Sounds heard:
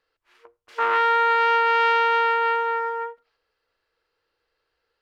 trumpet, brass instrument, musical instrument, music